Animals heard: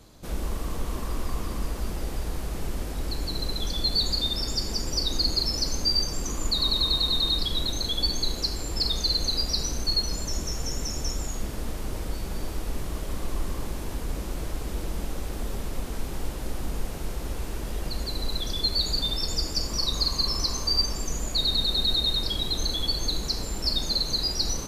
Black-throated Green Warbler, Hairy Woodpecker, Winter Wren, Yellow-rumped Warbler